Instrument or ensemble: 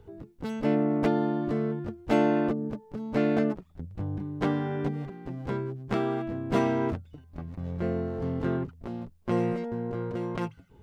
acoustic guitar